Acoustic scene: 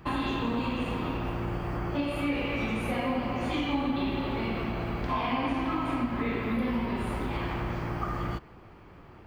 subway station